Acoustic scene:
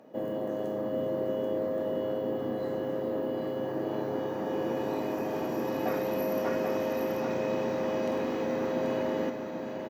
bus